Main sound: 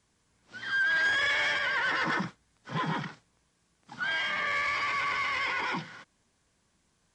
horse neigh